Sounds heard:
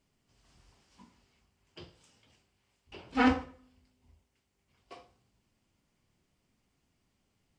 light switch, wardrobe drawer open close